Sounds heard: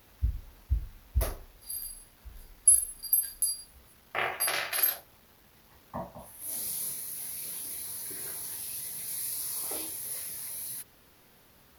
footsteps, keychain, light switch, running water